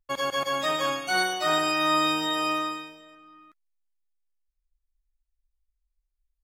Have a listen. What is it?
A simple midi for a victory screen of a game level.